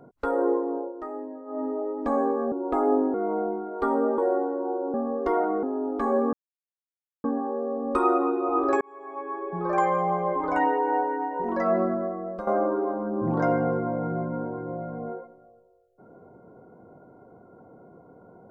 Rhodes played in 7/8